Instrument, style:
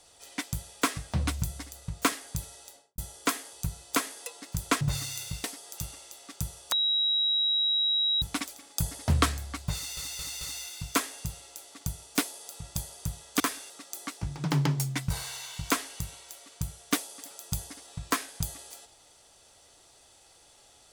drum kit, funk